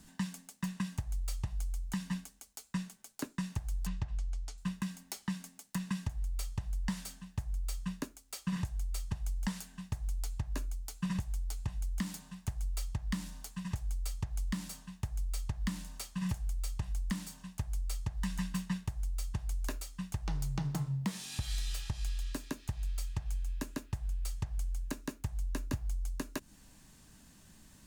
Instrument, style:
drum kit, afrobeat